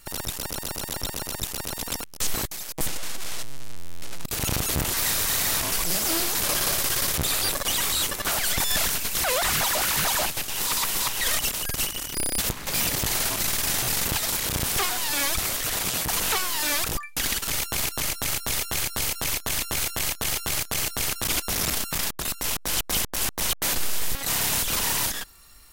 Converted the iTunes installation file to audio.
raw, computer, data, noise